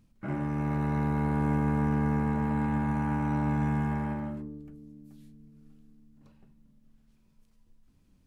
overall quality of single note - cello - D2
Part of the Good-sounds dataset of monophonic instrumental sounds.
instrument::cello
note::D
octave::2
midi note::26
good-sounds-id::1942
dynamic_level::mf
cello, D2, multisample, neumann-U87, single-note